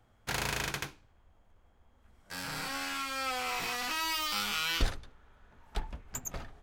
school bus truck ext back door open, close metal creak groan long
bus, ext, groan, creak, door, school, close, back, open, truck, long